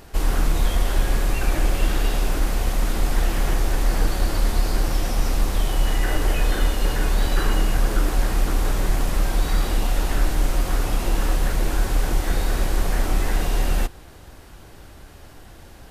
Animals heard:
Hermit Thrush, Northern Parula, Red-winged Blackbird